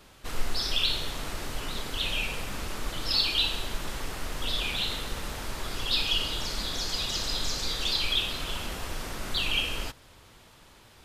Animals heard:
Ovenbird, Red-eyed Vireo